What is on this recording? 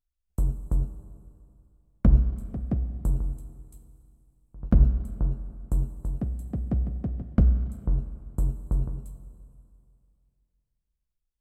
Ambient Groove 013
Produced for ambient music and world beats. Perfect for a foundation beat.
ambient, drum, groove, loops